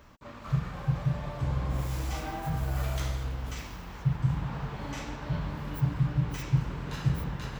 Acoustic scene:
cafe